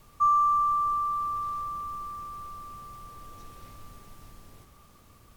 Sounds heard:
marimba and xylophone, mallet percussion, percussion, musical instrument, music